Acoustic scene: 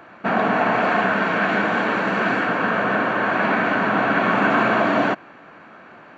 street